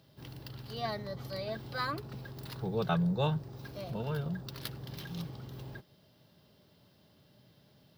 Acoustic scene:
car